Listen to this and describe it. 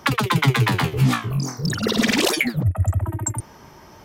glitch grains midbass 2
circuit-bent, midbass, riddim, glitch, sfx, circuits